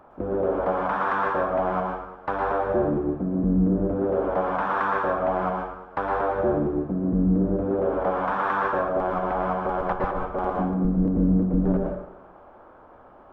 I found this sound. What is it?
Some dance type euro pop sound recorded by me at 130bpm.
dance, synth